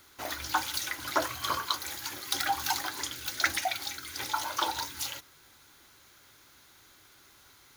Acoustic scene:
kitchen